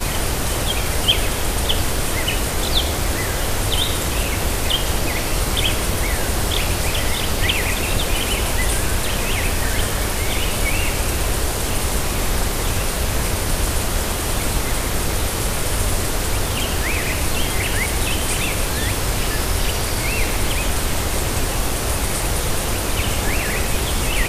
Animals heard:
Black-headed Grosbeak